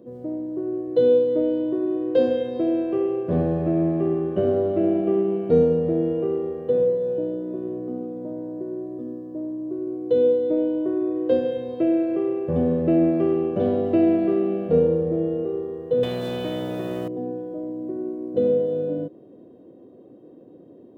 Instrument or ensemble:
solo piano